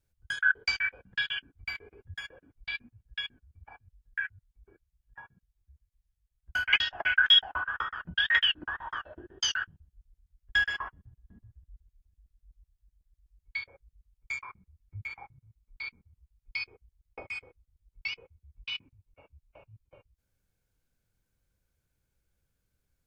Just pressing random notes on a piano run through a filter gate. Could be used for some sort of alien sound effect or something.